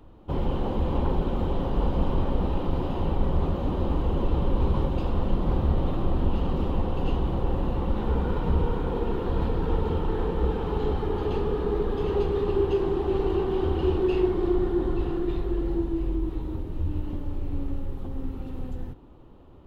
Budapest Metro line 2. from Blaha Lujza tér to Örs vezér tere (five stations). Ambiance sounds were recorded by MP3 player during the trip.
vehicle, field-recording, transport, horror, motor, thriller, subway, budapest, metro, underground, train